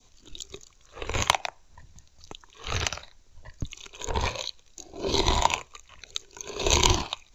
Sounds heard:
chewing and mastication